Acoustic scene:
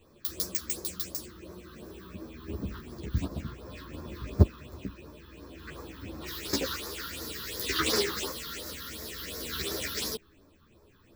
kitchen